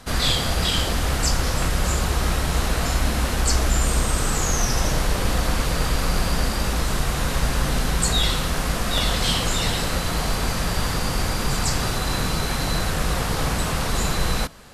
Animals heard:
Boat-billed Flycatcher, Rufous-tailed Hummingbird